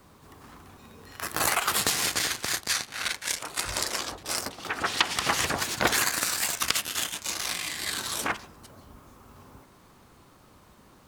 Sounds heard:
tearing